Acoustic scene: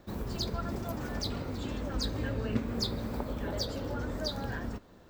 park